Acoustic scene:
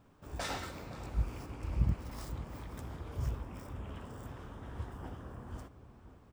residential area